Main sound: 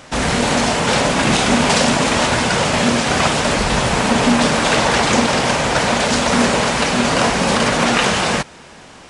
rain